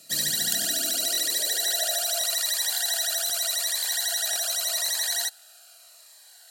I left a metal water bottle in my car and the water inside froze. When it began to thaw, it made some sounds that you hear in this recording. Recorded with an AT4021 mic into an Apogee Duet.
air, blip, bubbles, cold, ice, squeak